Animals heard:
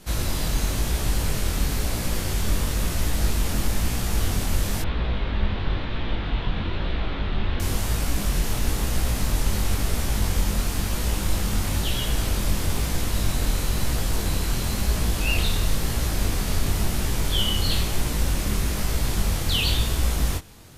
Black-throated Green Warbler, Blue-headed Vireo, Winter Wren